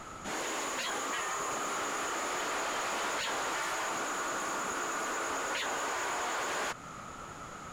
Tokeh on a quiet beach
A very silent (and therefore maximized - turn it down for your purposes again!) recording of a distant Tokeh at Haad Chao Phao beach, Koh Phangan, Thailand recorded with an Olympus LS-11.
beach, gecko, Tokeh